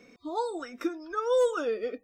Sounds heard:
female speech and woman speaking, speech, human voice